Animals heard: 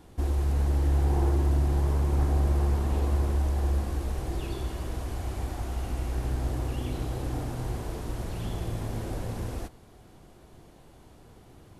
Red-eyed Vireo